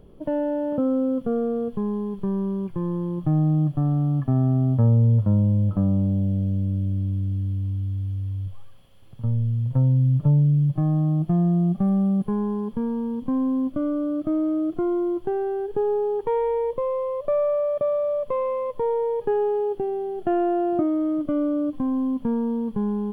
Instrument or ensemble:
electric guitar